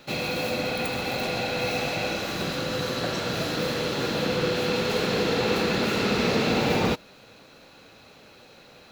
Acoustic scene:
subway station